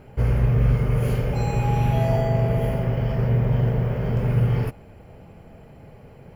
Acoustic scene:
elevator